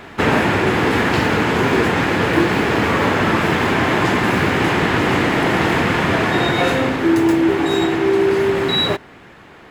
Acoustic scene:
subway station